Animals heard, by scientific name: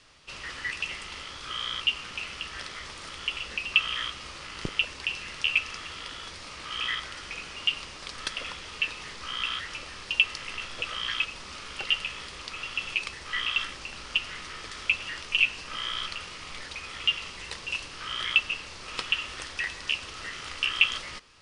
Boana bischoffi, Scinax perereca, Sphaenorhynchus surdus